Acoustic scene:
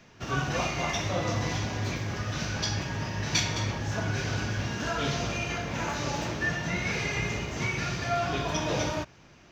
crowded indoor